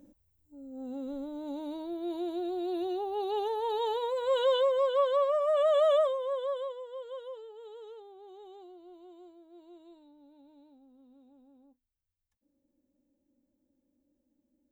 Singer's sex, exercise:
female, scales